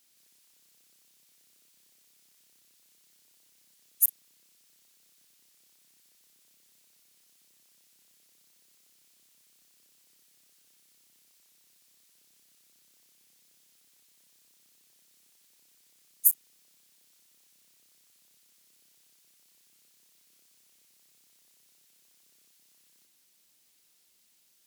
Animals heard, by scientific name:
Steropleurus andalusius